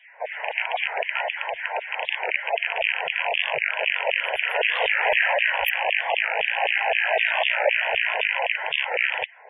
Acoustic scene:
residential area